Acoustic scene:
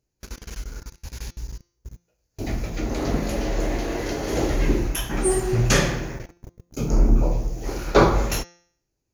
elevator